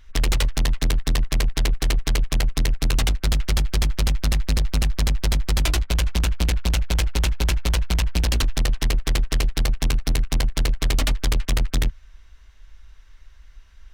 Dangerous Stab (Loop) made in Serum